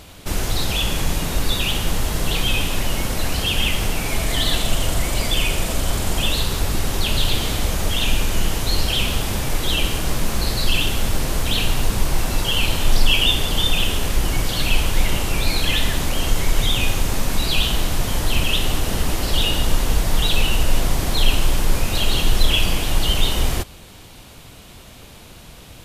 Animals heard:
Red Squirrel, Red-eyed Vireo, Rose-breasted Grosbeak